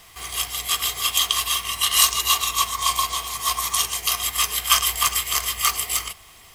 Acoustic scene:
restroom